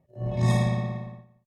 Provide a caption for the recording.
A 8 bit game entrance.
Created With FL Studio, used Sylenth1, and some others effects plugins.
logo, entrance, 8bit, game